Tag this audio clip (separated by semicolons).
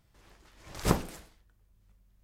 body-hit; impact; bag; rucksack